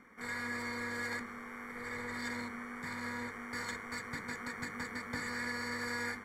Dremel machine sound. Hand held rotary machine sound in contact with a metallic surface. Sound Recorded using a Zoom H2. Audacity software used by normalize and introduce fade-in/fade-out in the sound.
dremel, Hand, Held, machine, rotatory, UPF-CS12